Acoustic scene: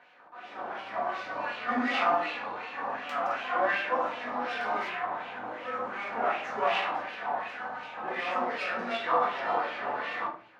crowded indoor